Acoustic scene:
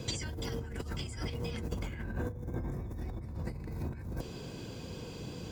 car